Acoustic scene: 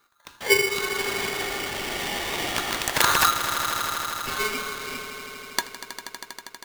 elevator